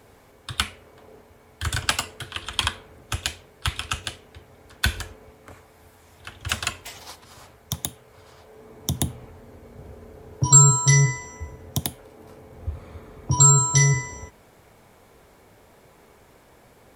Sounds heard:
keyboard typing, phone ringing